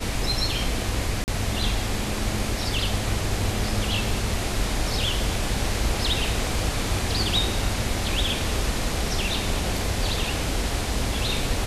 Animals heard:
Red-eyed Vireo